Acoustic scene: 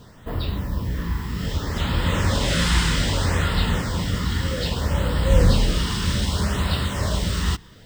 residential area